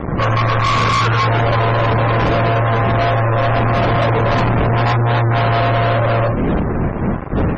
This sample was created in Ableton Live 7 using my own voice put through a series of VST plug-ins. I cannot be precise on the exact plug-ins used and their order or settings (sorry, did not make a note at the time!). For this sample, I ran my voice through two different pitch-shifting VST plug-ins in parallel and then into a phaser and vocoder plug-ins.
alien, effects, vocoder